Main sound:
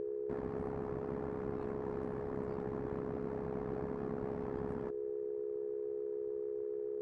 airplane